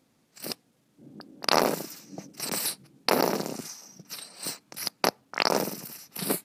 Just a basic squeezing of a mustard bottle in order to hear the majestic squirting/farting noise that middle schoolers giggle over until the world ends.